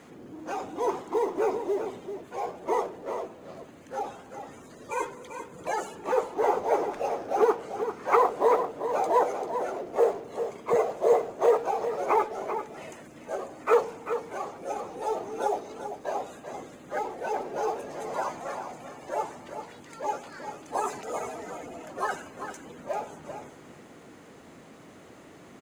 City Dogs - Ambience (night) | Stereo MS
24, ambiance, ambience, ambient, atmosphere, bit, city, dogs, field-recording, ms, night, river, soundscape, stereo, urban, waves